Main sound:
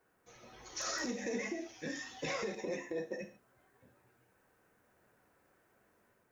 laughter